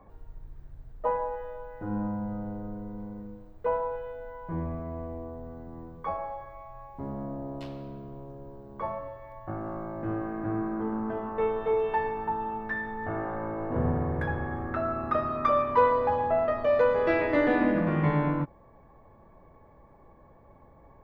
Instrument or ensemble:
solo piano